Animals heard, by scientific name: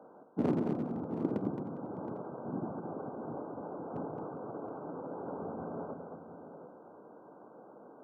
Yoyetta celis